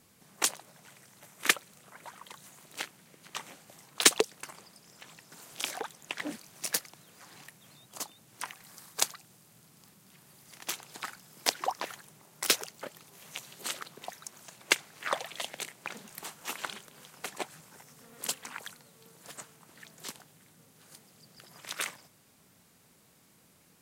sound of footsteps while walking through a muddy swamp / pasos al caminar por una laguna fangosa